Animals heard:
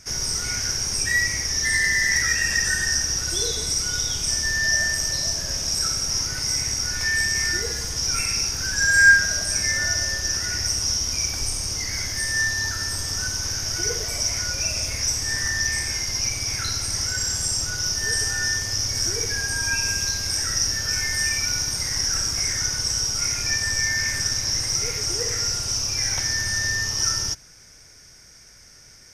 Amazonian Motmot, Black-faced Antthrush, Cinereous Tinamou, Hauxwell's Thrush, Little Tinamou, Plumbeous Pigeon, White-throated Toucan